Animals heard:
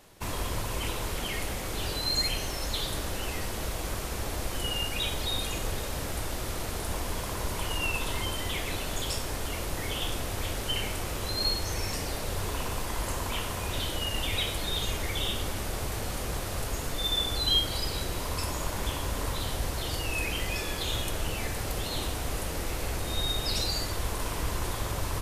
American Robin, Black-headed Grosbeak, Hermit Thrush